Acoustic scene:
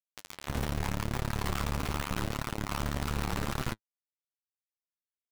elevator